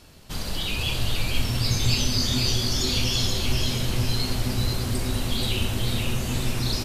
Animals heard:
Chestnut-sided Warbler, Indigo Bunting, Mourning Warbler, Pine Warbler, Red-eyed Vireo